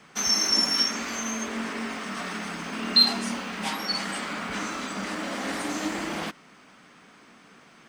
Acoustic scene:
bus